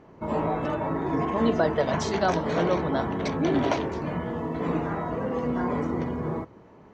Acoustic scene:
cafe